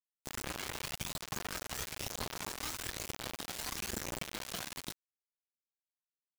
Coagula Science! 6 - Charging Bubbles
Synthetic sound.
Made in Coagula.